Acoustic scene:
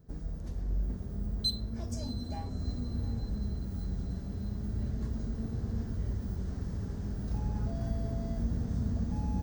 bus